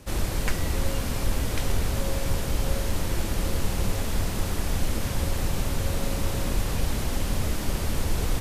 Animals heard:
Hermit Thrush